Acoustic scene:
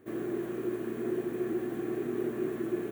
subway